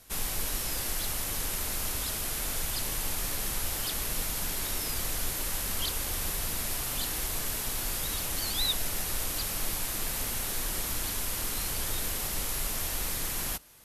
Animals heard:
Hawaii Amakihi, House Finch